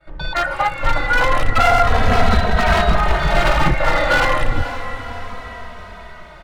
SoundScape GPSUK dila sharif oliver 5W
cityrings, galliard, soundscape